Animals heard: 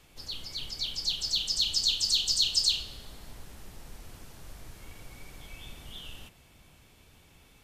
Ovenbird, Scarlet Tanager, Tufted Titmouse